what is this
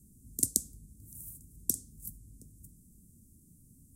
A recording of a person cracks g their fingers. This sound can be used for numerous things such as, rise crispies or a chair making noise.